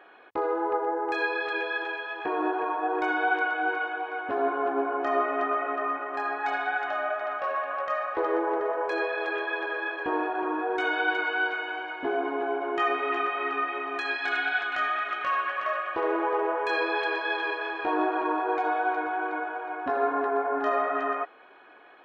DX7 SynthWave Chords
This is a simple sequence with chords - Emaj, D#m and C#maj where I played on my midi keyboard "Novation Lanchkey mini" with using Arturia Vintage collection VST plugin - Yamaha DX7, type - electronic organ and adding delay effect and reverberation.
Sound like synth-wave or retro-wave stile, moderato, quietly and gently. Lounge.
You can be using it for your needs, podcasts, samples, different projects, or just like alarm sound on your phone. Enjoy.
Temp - 123 bpm.
pad, arturia, synth-wave, chords, analog, delay, organ, sentimental, SynthWave, atmosphere, space, Chord, multisample, DX7, virtual-analog, soundscape, electronic, wave, lyrical, melodic, ambient, synth, yamaha, retro-wave, reverberation, music